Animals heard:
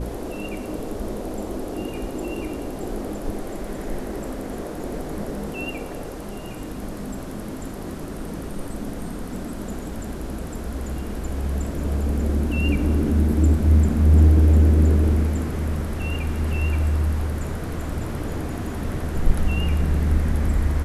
Tufted Titmouse, unidentified bird